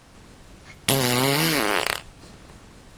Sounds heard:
fart